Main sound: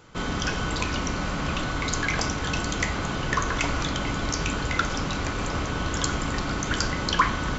pump